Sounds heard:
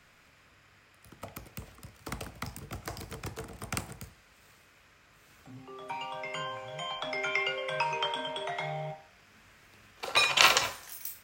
keyboard typing, keychain, phone ringing